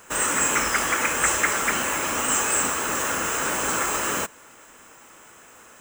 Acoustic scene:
park